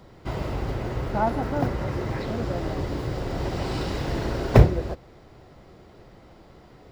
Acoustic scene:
residential area